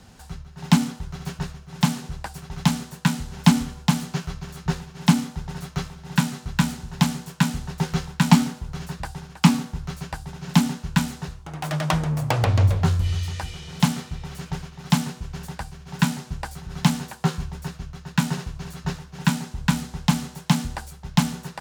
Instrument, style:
drum kit, latin